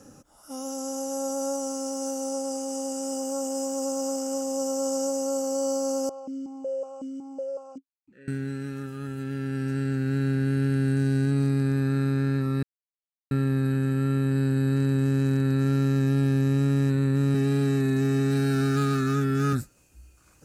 Two sustained voice samples I subsequently pitch shifted and layered for an ambient work (to achieve an 80's choir pad effect). The key is ALMOST in middle C, but slightly off...because I can't sing. The second, lower voice sample was recorded extremely close to the mic to achieve clipping; I wanted to get a buzzy, boomy sound out of it.